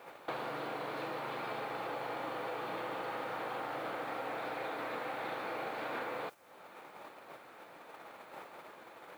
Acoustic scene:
elevator